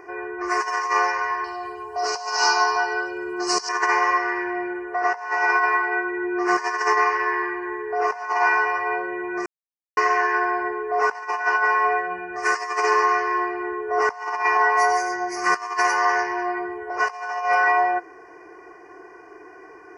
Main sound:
bell